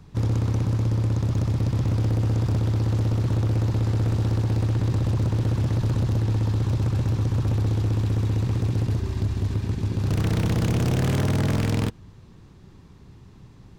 Harley Davidson XLCH 1974 8
Harley Davidson XLCH 1974, 1000 cc, during riding recorded with Røde NTG3 and Zoom H4n. Recording: August 2019, Belgium, Europe.
1974, Belgium, Harley-Davidson, Motorbike, Motorcycle, XLCH